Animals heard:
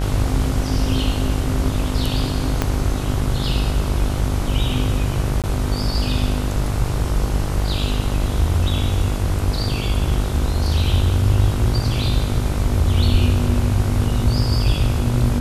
Red-eyed Vireo